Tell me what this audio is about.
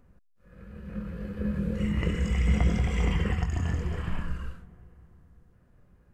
Gruñido de Rata-Humano (Monster/Mutant). Zhile Videogame.
bite, dientes, Gru, ido, mordida, saliva